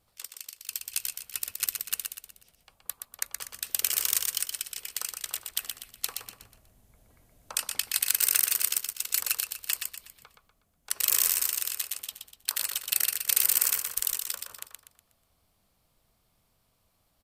Clicking Dial Barrel Spin
A futuristic barrel clicking sound I created using an ipod holder then tweaked in Audacity.
Thank you
fishing-reel, dial-setting, clicking-sound, toy-clicking, magazine-clicking, Gun, robotic-clicking, module-clicking, Action, Clicking, fishing-pole, Firearm, Barrel